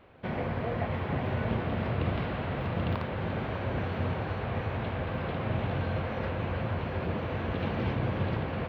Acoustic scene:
bus